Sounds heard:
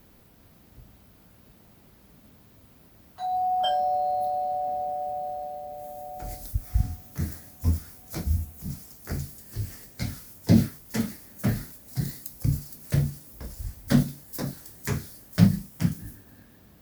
bell ringing, footsteps